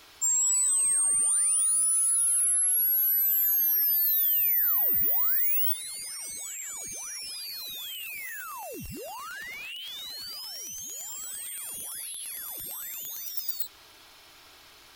UFO Turbine
Loading an alien craft.
aircraft, alien, charge, craft, energy, load, noize, power, propulsion, turbine, ufo